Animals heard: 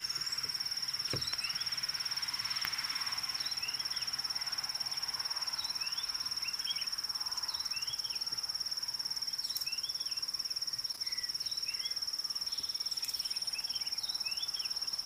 Red-backed Scrub-Robin, White Helmetshrike